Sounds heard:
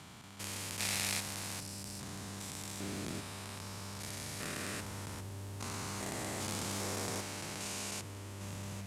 walk and footsteps